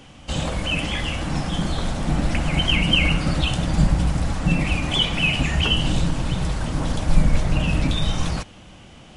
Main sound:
rain